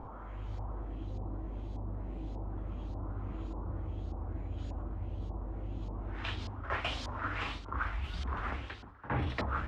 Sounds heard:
footsteps, wardrobe drawer open close